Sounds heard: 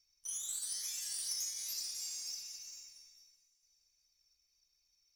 chime, bell